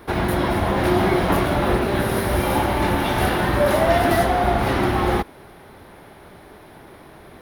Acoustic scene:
crowded indoor